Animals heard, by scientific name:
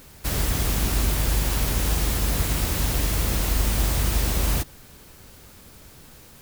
Poecilimon jonicus